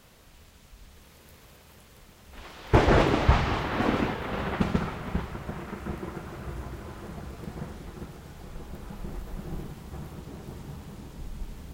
Nice crack of thunder - Recorded on June 18th 2006 in North Texas with Sony ECM-99 to Sony MD
field-recording, rain, thunder, thunderstorm